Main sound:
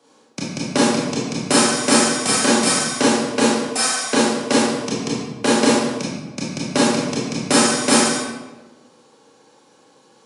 drums